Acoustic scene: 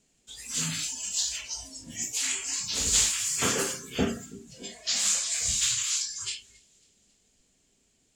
restroom